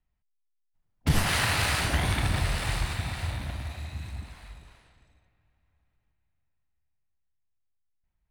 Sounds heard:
boom, explosion